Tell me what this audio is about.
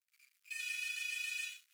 old cheap phone 901
One of those old style cheap electric home-phones ringing (brand was "Cresta"). It's a really old sample, maybe someday I will find back the old recording this came from, because for now I don't have it in raw format, only this MSADPCM version.
ring, cresta